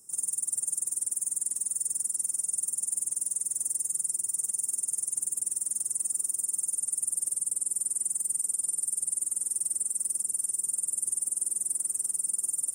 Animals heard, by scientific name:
Tettigonia cantans